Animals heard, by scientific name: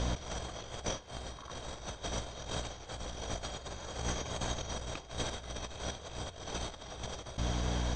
Phyllomedusa distincta